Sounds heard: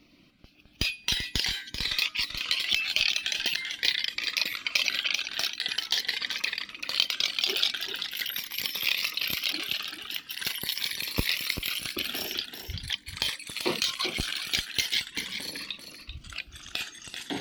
cutlery dishes, keychain